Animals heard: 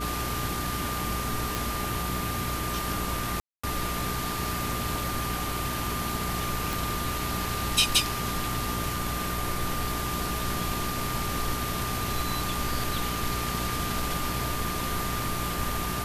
White-crowned Sparrow